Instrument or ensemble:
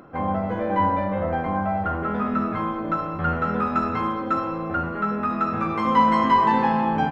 solo piano